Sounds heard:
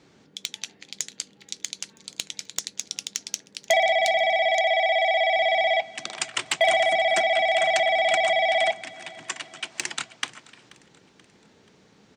telephone, typing, alarm, domestic sounds and home sounds